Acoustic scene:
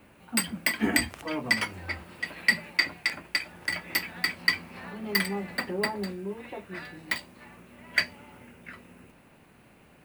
restaurant